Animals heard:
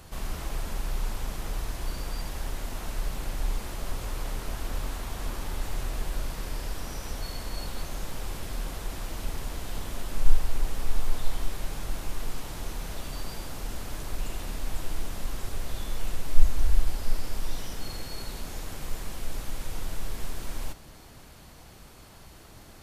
Black-throated Green Warbler, Blue-headed Vireo